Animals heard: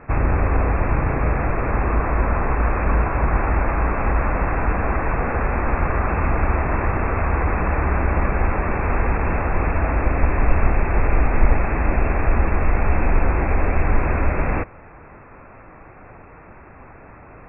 Red-eyed Vireo